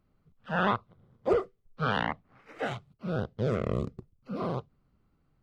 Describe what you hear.
Rubber Squeak Type 07 192 Mono
Using a wet rubber sandal to produce a range of different rubber squeaks. Intended for foley but possibly useful for more abstract sound design & creatures.
comical, creak, formant, rubber, squeak, squeaking, squeaky, vowel, wet